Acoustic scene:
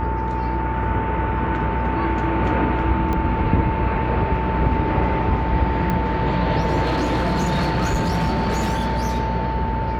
residential area